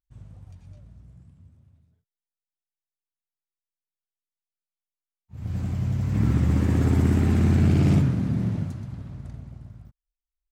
auto performance car ext big rev acceleration deceleration far drive up and stop nearby